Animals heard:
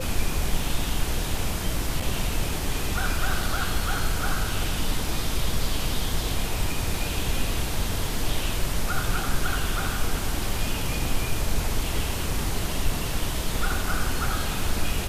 American Crow, Ovenbird, Red-eyed Vireo, Tufted Titmouse